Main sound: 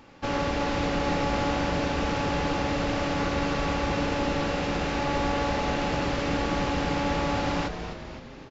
fan